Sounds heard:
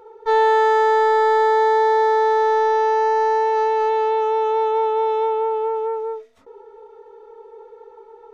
wind instrument and woodwind instrument, musical instrument, music